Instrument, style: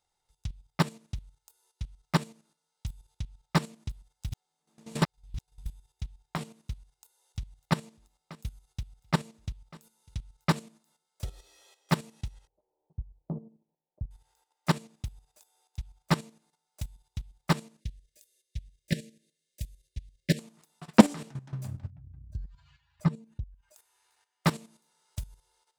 drum kit, rock